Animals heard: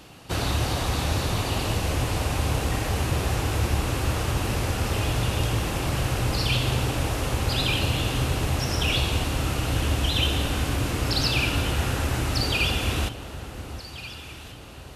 Ovenbird, Red-eyed Vireo